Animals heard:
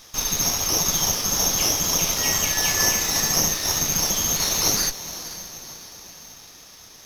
Black-faced Antthrush, Chestnut-winged Foliage-gleaner, Cinereous Tinamou, Gray-fronted Dove, Undulated Tinamou, White-winged Becard, unidentified bird